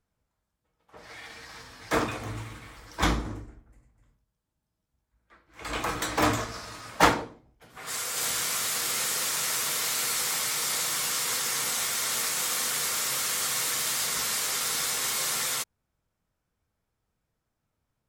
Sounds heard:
door open close, running water